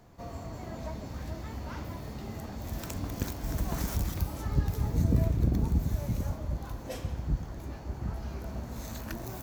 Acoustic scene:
street